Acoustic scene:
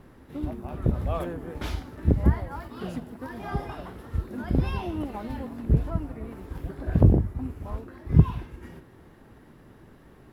park